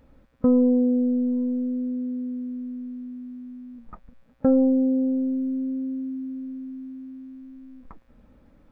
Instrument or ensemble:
electric guitar